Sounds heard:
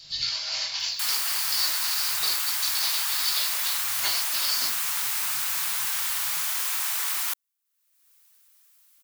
walk and footsteps